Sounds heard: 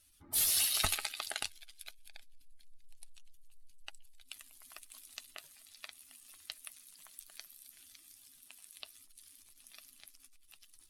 frying (food), domestic sounds and home sounds